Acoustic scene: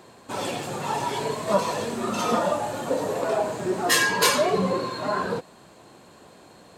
cafe